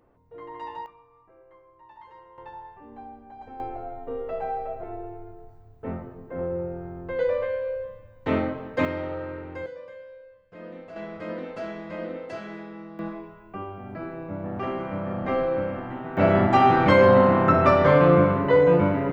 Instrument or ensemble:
solo piano